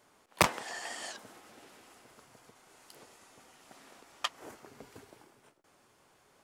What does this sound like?
flare fire real dull crack
fire, flare, shot